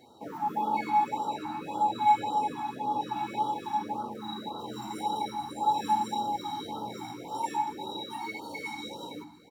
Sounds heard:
screech